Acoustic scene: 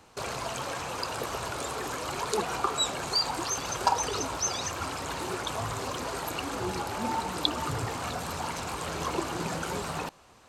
park